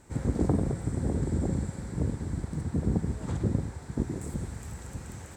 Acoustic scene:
street